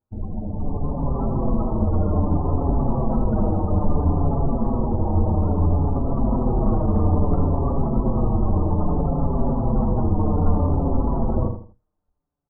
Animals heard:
Black-throated Green Warbler, Blackburnian Warbler